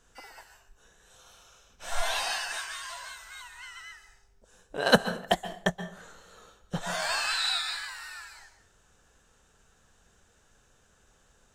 Shakespeares play a death in the play
This sound I recorded , by melodramatically making death sounds into the microphone. I did heavy breathing, wheezy breaths like an asthmatic person or a smoker and I did short pronounced grunts as-well, as if I was getting stabbed. The only editing I did was increase the volume of the track because the original recording was too soft to fully hear.
over, top, Shakespeare, death-Long, death, Melodramatic